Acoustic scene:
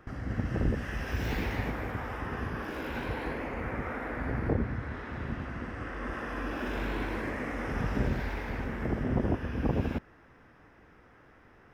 street